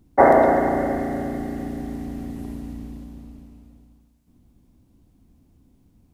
Impulse responses made with a cheap spring powered reverb microphone and a cap gun, hand claps, balloon pops, underwater recordings, soda cans, and various other sources.
convolution, impulse, response, reverb, spring